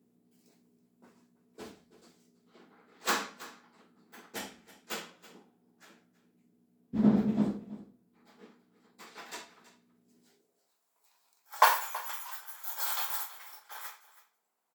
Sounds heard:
door open close, keychain